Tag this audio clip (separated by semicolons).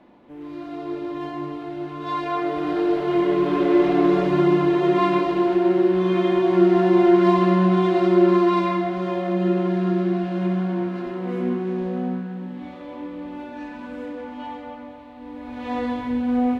sinister; haunted; movie; background-sound; atmosphere; suspense; thrill; drama; music; orchestral; dark; dramatic; phantom; mood; background; strings; atmo; creepy; terrifying; spooky; slow; sad; film; weird; cinematic; terror; scary